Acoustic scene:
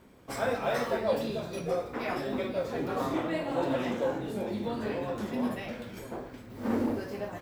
restaurant